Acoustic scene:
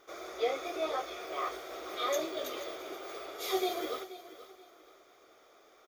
bus